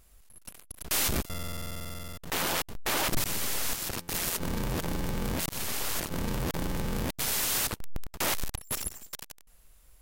Raw import of a non-audio binary file made with Audacity in Ubuntu Studio
binary, computer, data, digital, distortion, electronic, extreme, file, glitch, glitches, glitchy, harsh, loud, noise, random, raw